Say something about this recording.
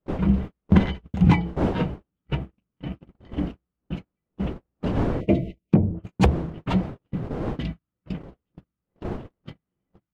Contact Mic Newport Footbridge Floor 01
southwales, footbridge, vibration, rumble, newport, bridge, contact, contactmic, eerie